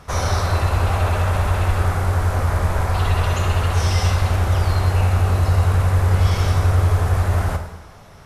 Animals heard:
Baltimore Oriole, Gray Catbird